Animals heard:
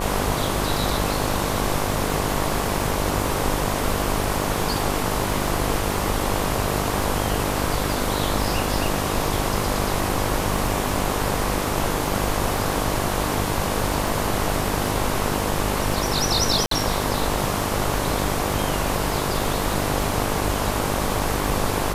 Dusky Flycatcher, Fox Sparrow, Green-tailed Towhee, MacGillivray's Warbler, Olive-sided Flycatcher